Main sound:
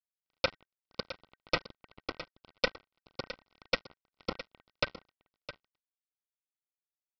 valve